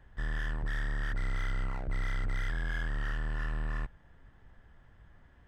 DeepBassloop2 LC 120bpm
Electronic Bass loop
loop, bass